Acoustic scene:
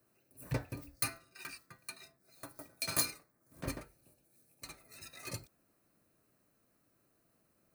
kitchen